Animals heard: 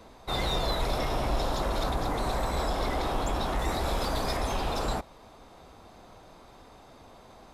Red-winged Blackbird, unidentified bird